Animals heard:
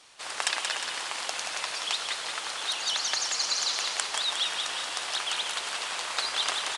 Chestnut-sided Warbler, Red-eyed Vireo